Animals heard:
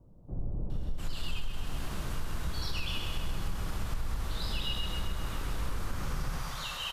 Black-and-white Warbler, Hermit Thrush, Northern Parula, Red-eyed Vireo